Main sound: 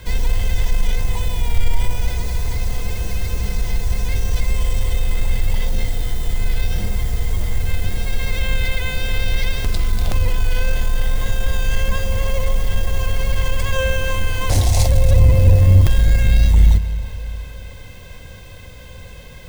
mosquito